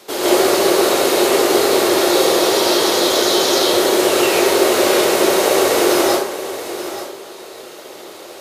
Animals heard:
Chestnut-sided Warbler, Ovenbird, Veery